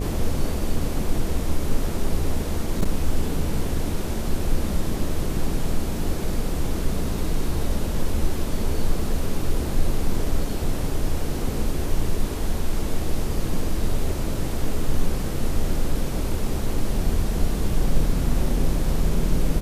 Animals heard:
Black-throated Green Warbler